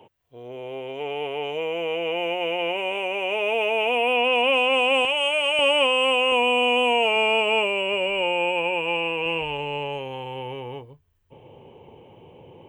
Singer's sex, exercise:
male, scales